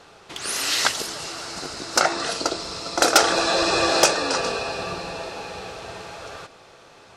Tube at the bank drive through recorded with DS-40.
air, field-recording, pneumatic, tube